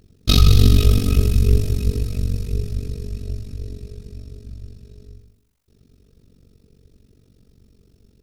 MSfxP Sound 255
Music/sound effect constructive kit.
600 sounds total in this pack designed for whatever you're imagination can do.
You do not have my permission to upload my sounds standalone on any other website unless its a remix and its uploaded here.
effect, fx, Menu, music, percussion, sound, stab, synth, UI